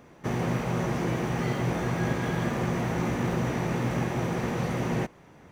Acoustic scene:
cafe